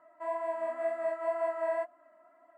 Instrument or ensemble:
harmonica-hohner-super